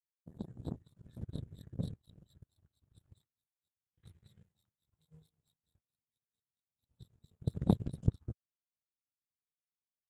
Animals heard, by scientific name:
Gryllus lineaticeps